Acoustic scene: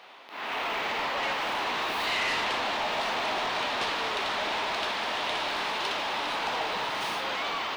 residential area